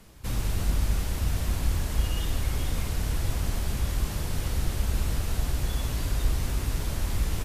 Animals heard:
Hermit Thrush